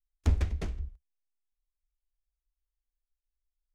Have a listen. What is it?
A sound which may have been sourced from dropping heavy boots. Tiny bit of mixed low-shelf equalization was applied to make it seem more heavy.
clumsy, fall, ground